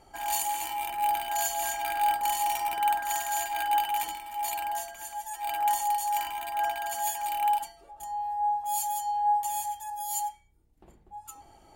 crystal glass tones 1
Setup three crystal glasses all adjacent to one another. vibrated the middle glass allowing it to rattle against the two next to it. The surface used for the glasses to sit upon was a metal sheet. gear: iKey plus and panasonic MM-BSM-7.